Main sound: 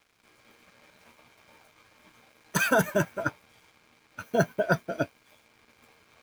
laughter